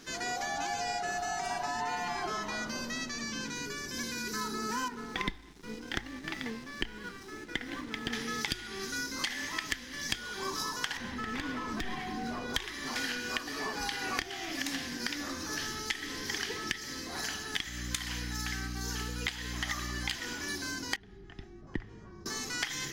Bastoners de Terrassa
A group of bastoners performing stick-dance accompanied by a gralla through the strees of the district (passacarrer). Sounds of steps, voices, clapsticks and small bells attached to the ankles of their costume. Recorded during the main festivities of Sant Andreu district, 30 nov 2013. Zoom H2.
bastoners, bells, clapsticks, dance, gralla, sonsstandreu, stick